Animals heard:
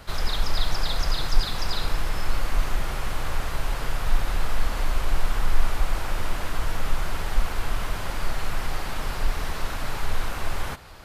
Black-throated Blue Warbler, Black-throated Green Warbler, Ovenbird